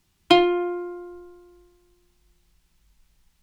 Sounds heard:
plucked string instrument, musical instrument, music